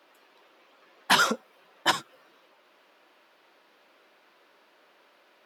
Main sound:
throat clearing